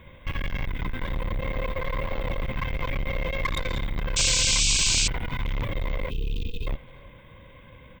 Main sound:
mosquito